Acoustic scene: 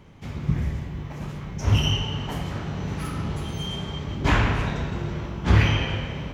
elevator